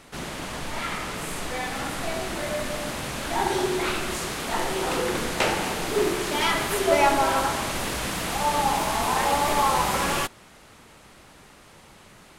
Knigdoms of the Night (A Virtual Walk-Through of the Caves)
A virtual walk-through of the cave exhibit in the Kingdoms of the Night exhibit.
kingdoms, a-virtual-walk-through-of-the-caves, caves, virtual, nature, a, henry, doorly, wildlife, through, henry-doorly, walk, field-recording, kingdoms-of-the-night